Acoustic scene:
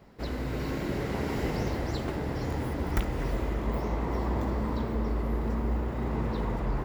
residential area